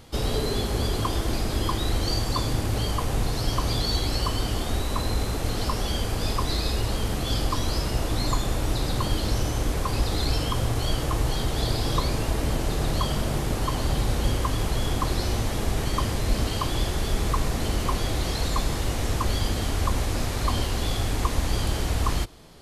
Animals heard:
American Goldfinch